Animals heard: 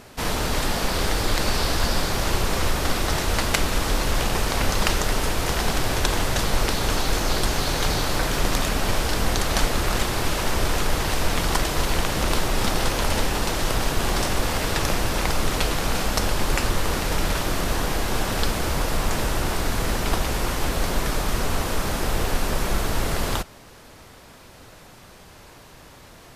Ovenbird